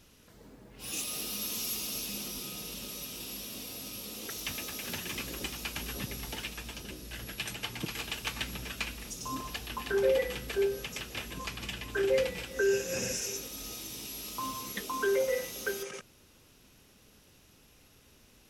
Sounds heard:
keyboard typing, phone ringing, vacuum cleaner